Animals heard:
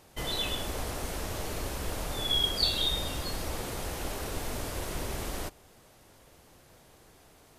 Hermit Thrush